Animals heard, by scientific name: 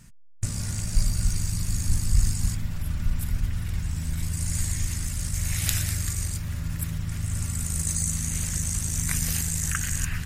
Tettigonia cantans